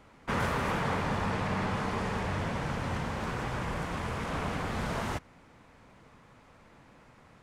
A large truck drives by in the city